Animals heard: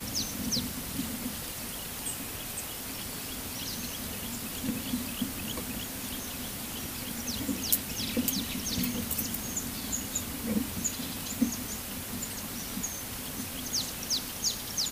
Mouse-colored Penduline-Tit, Red-fronted Prinia